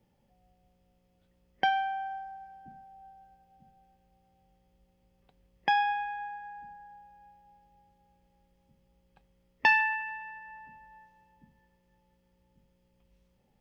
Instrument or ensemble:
electric guitar